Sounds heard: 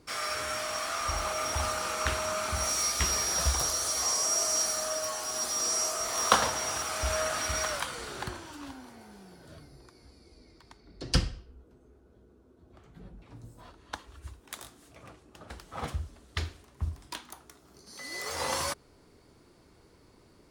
door open close, footsteps, vacuum cleaner